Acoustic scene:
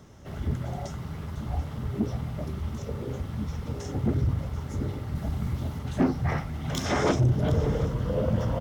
bus